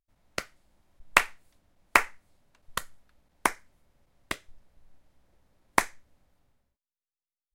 single person clap quicker
One person (me) clapping faster. Recorded with Zoom H4